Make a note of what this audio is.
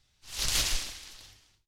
A single rustle of a bush
rustling, leaves, bush, rustle